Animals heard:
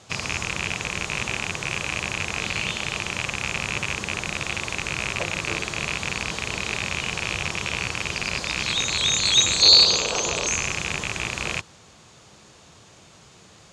Black-and-white Warbler, Black-throated Blue Warbler, Black-throated Green Warbler, Ovenbird, Red-eyed Vireo